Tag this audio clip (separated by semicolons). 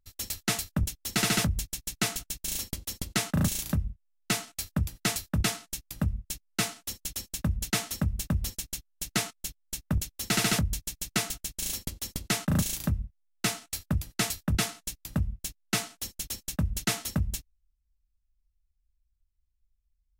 cut; hiphop; stuff